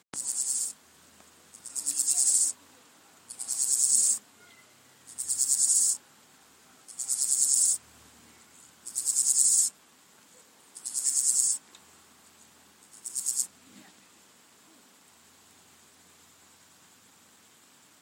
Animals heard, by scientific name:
Chorthippus dorsatus